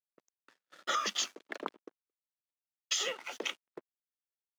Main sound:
sneeze